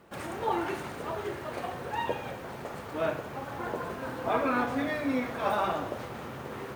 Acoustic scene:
residential area